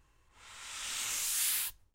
Paper sliding across table